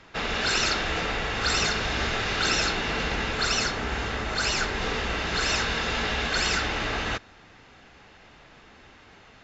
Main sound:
slide rail